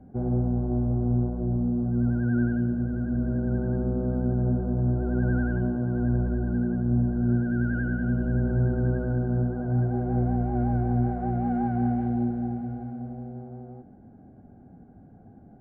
Alien Abduction Atmosphere
Sound Atmosphere for Science Fiction Films.
Atmosphere, Cinematic, Effect, Film, FX, Movie, Sound